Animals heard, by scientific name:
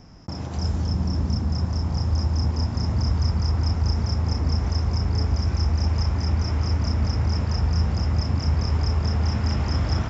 Gryllodes sigillatus